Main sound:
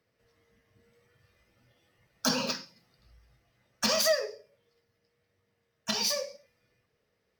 sneeze